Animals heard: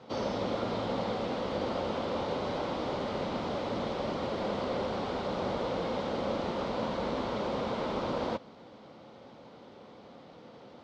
Black-throated Green Warbler